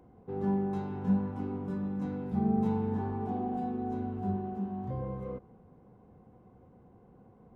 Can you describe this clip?
Genre: Emotional.
Track: 74/100
Emotional Guitar Sound